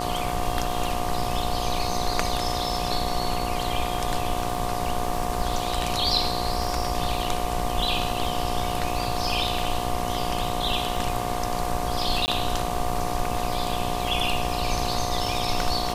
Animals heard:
Black-throated Blue Warbler, Indigo Bunting, Ovenbird, Red-eyed Vireo, Wood Thrush